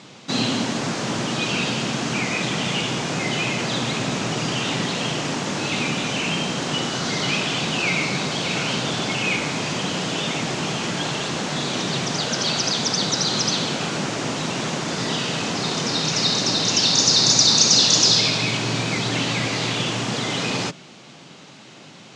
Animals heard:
American Robin, Eastern Wood pewee, Ovenbird, Red-eyed Vireo